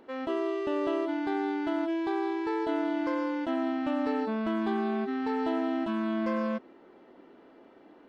Pixel Piano Adventure Melody Loop Version 2
version 2, slighty different, but same ritme. Useful for 2d pixel game adventures or shops in city areas
Thank you for the effort.